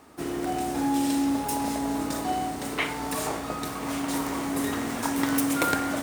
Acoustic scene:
crowded indoor